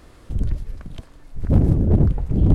Ambient sounds of sea and people and amusements at Herne Bay, Kent, UK in the last week of July 2021. Things were probably a little quieter than usual because of coronavirus even if the official lockdown ended a week or so earlier.
ambient, field-recording, Herne-Bay, Kent, seaside